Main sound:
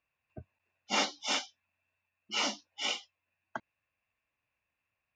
sniff